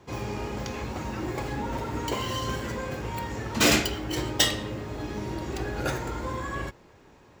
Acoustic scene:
restaurant